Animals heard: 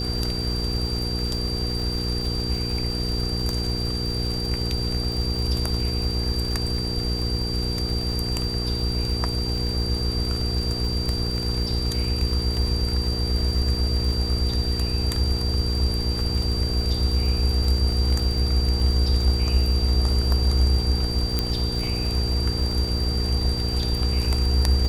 Scarlet Tanager